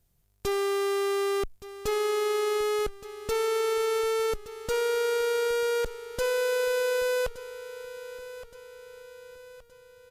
this is a multisample of my stylophone as i move up the notes then after reaching the top i sweep upwards on the notes. this is of moderate quality, is a dry signal, but it is probably badly out of tune
moderate-quality, stylophone, electronic, detuned